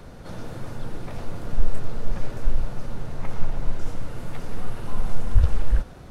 Walking Water
footstep, puddle, walk, water